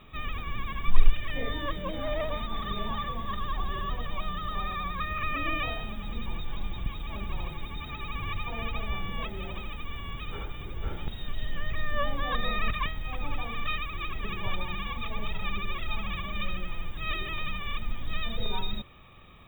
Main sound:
mosquito